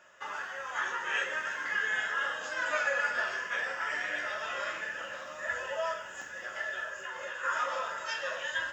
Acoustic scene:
crowded indoor